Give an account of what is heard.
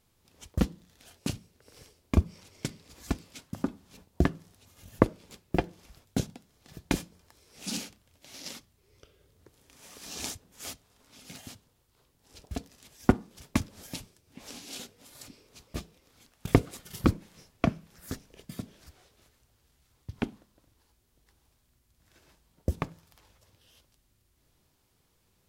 Footsteps Cowboy Boots Ceramic Stone Tile
Cowboy boots walking on ceramic tile. Studio created footstep foley.
foley, footsteps, fx, sfx, sound, sounddesign, soundeffects, soundfx, studio